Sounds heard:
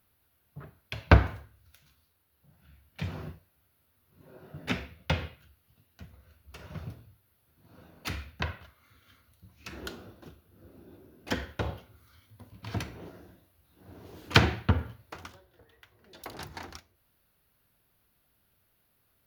wardrobe drawer open close, window open close